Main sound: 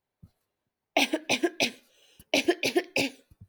cough